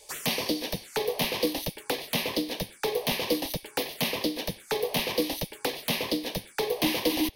House Drum EDM Loop
A little loop I made using various synths.
Clap, Cymbal, Dance, Drum, Drums, EDM, Electro, HiHat, House, Loop, Minimal, Techno